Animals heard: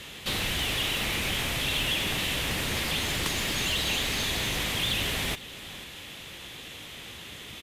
Black-and-white Warbler, Ovenbird, Red-eyed Vireo